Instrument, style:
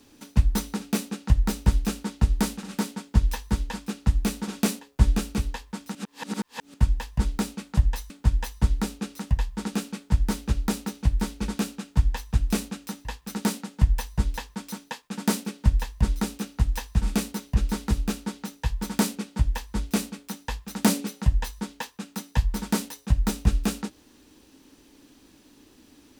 drum kit, latin